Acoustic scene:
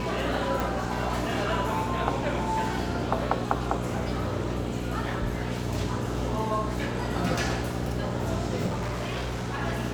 cafe